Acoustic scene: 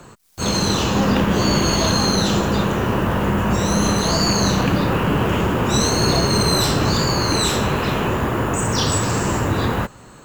park